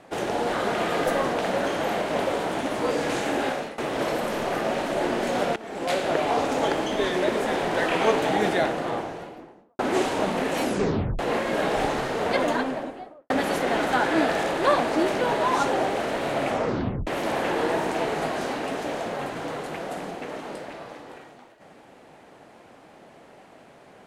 Ben Shewmaker - Busy Omiya
I recorded this on my 2004 trip to Japan. This is upstairs at Omiya trainstation on a busy Sunday afternoon. I recorded it with my Sony MZ-N707 MD and Sony ECM-MS907 Mic.
people, japan